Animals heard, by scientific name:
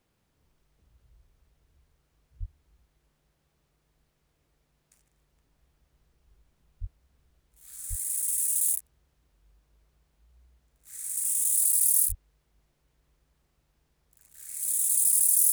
Chorthippus biguttulus